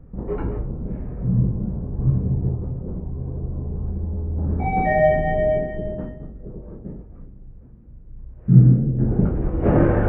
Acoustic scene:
elevator